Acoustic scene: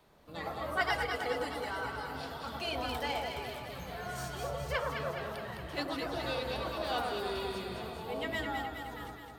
crowded indoor